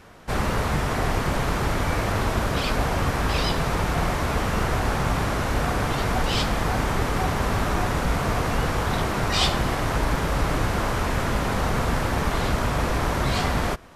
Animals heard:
Bronze-winged Parrot